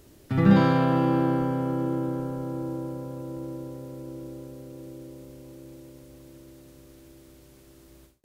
Tape Ac Guitar 7
Lo-fi tape samples at your disposal.